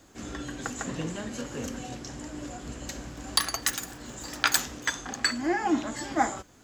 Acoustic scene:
restaurant